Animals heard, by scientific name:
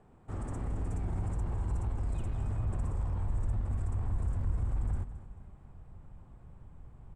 Yoyetta robertsonae